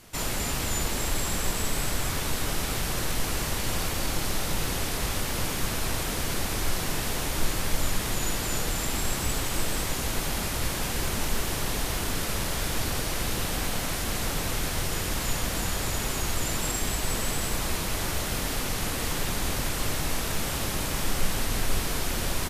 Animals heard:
Golden-crowned Kinglet